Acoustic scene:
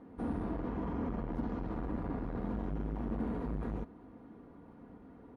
residential area